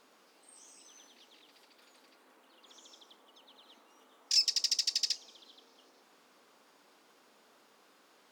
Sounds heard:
bird, wild animals, animal